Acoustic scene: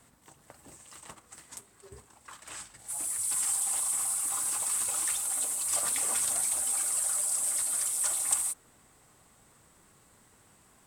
kitchen